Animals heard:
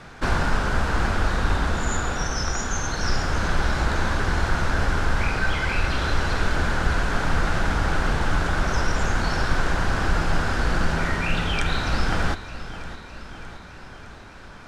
Black-throated Green Warbler, Brown Creeper, Swainson's Thrush, Winter Wren